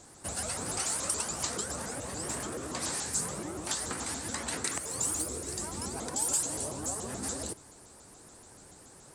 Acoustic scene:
restaurant